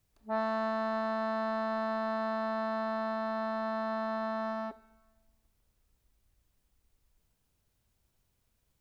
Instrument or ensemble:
accordion